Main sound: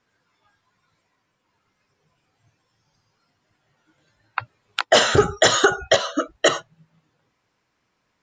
cough